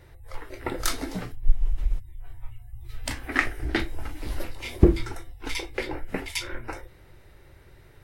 Sitting On Office Chair
Used in quite office space.
indoors, chair, human